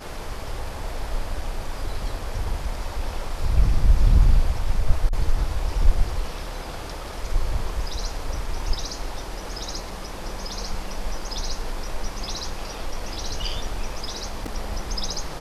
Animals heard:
Cabanis's Wren, White-crowned Parrot